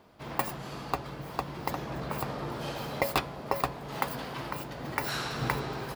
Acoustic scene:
restaurant